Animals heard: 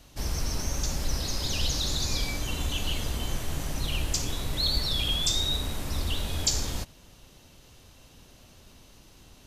Black-and-white Warbler, Black-throated Blue Warbler, Chestnut-sided Warbler, Eastern Wood pewee, Hermit Thrush, Ovenbird, Red-eyed Vireo